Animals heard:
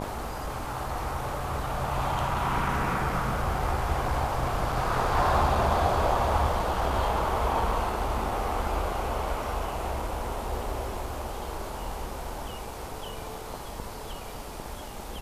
American Robin, Pacific-slope Flycatcher